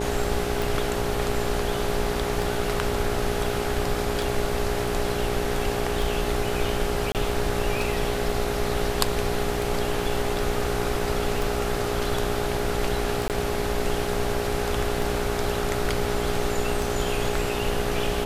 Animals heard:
American Robin, Blackburnian Warbler